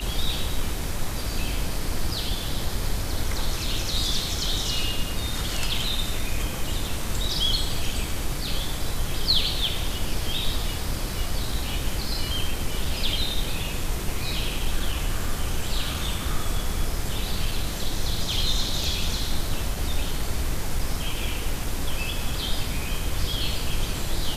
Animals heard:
Blackburnian Warbler, Blue-headed Vireo, Hermit Thrush, Ovenbird, Red-breasted Nuthatch, Red-eyed Vireo